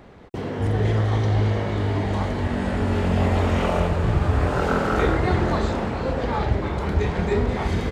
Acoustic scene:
residential area